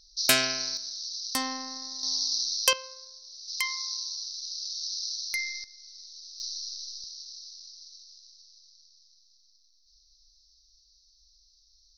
PELLERIN Antoine 2017 2018 guitar
The goal of this sound was to create an outdoor atmosphere with someone trying an instrument with sounds that was generate from audacity. To recall the wind or insects I choose risset drums with a frequency of 2000 Hz, a width of noise band of 1000 Hz and a center frequency of 5000 Hz with a loop and a fade in / fade out. For the instrument I generate pluck with MIDI pitch at 48, 60, 72, 84, and 96 which are the MIDI values for C notes.
Typologie de Schaeffer :
Note de guitare : N’
Risset Drum : X
Analyse morphologique :
Il s’agit d’un groupe de son cannelés car il y a à la fois des sons toniques et des sons complexes. Pas de vibrato présent. L’attaque du son est violente, la fin est plus douce.
guitar, outdoor, wind